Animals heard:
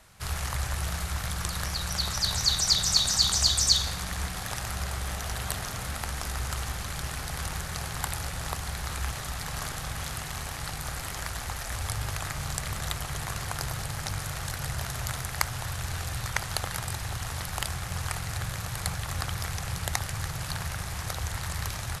Ovenbird